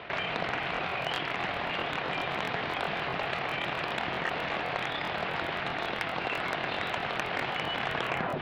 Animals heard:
Apapane, Iiwi